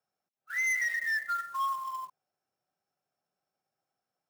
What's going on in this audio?
Whistle Project 1
I did some whistling and effected the speed, pitch, and filters in a few ways